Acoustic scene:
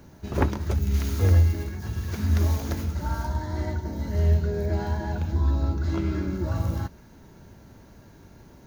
car